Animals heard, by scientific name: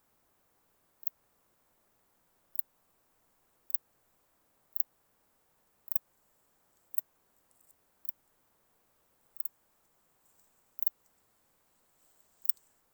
Parasteropleurus martorellii